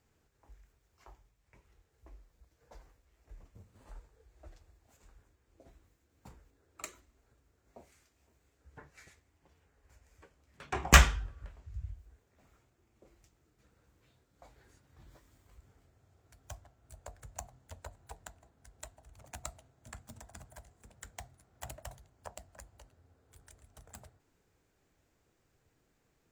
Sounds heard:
door open close, footsteps, keyboard typing, light switch